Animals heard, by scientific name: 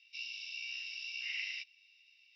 Boana albopunctata